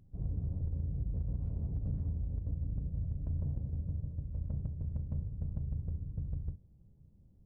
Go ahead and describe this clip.
Fast deep bass drum roll